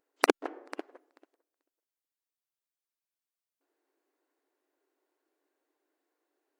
Distant Gunshot 2 (Mono)
A distant gunshot SFX created by heavily, heavily editing me thwacking my microphone, in Audacity.
Distant, Firefight, Gunfire